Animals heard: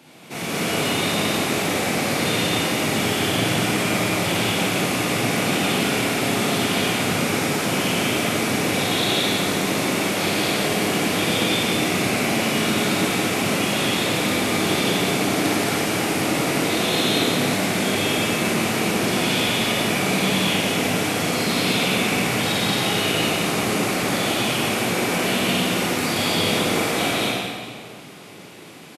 Red-eyed Vireo